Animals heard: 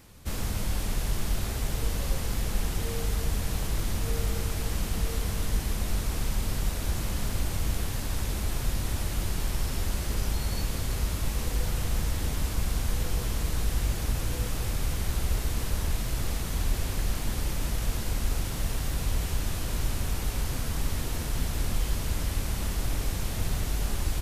Black-throated Green Warbler